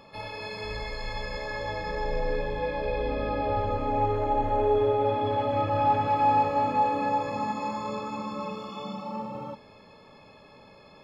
An odd soundscape done with MetaSynth.
ambient, drone, evolving, metasynth, soundscape